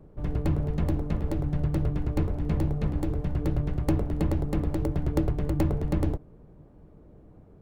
Wild Hunter
Music made 100% on LMMS Studio. Instruments: Tons, bassdrum acoustic, bongos, stringpad, bass, and nord ambient. (Names in LMMS)
ACTION-DRUMS, ACTION, CHASE, DRUMS, WILD, INTENSE, SURVIVAL, HUNT